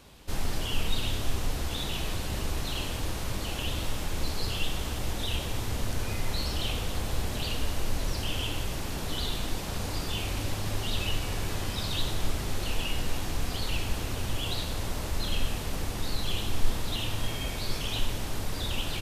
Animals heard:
Red-eyed Vireo, Wood Thrush